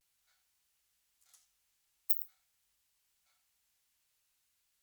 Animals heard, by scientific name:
Phaneroptera nana